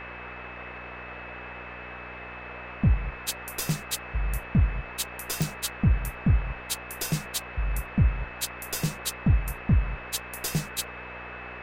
alger-drums
full drums of Alger (Instrumental)
alger, b23, bnc, drums, salpov